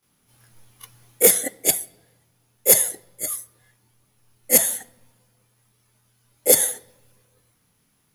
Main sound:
cough